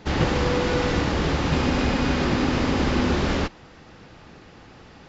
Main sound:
slide rail